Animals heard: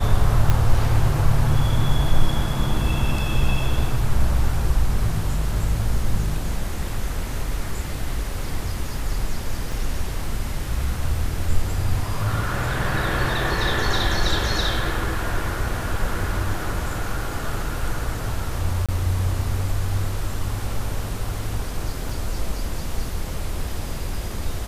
Black-throated Green Warbler, Nashville Warbler, Ovenbird, Unknown